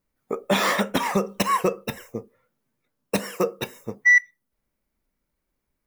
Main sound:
cough